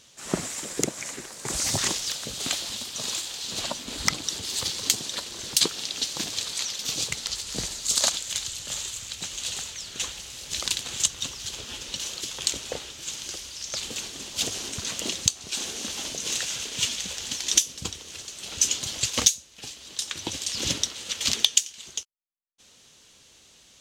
two man walking thou the bushes in madagascar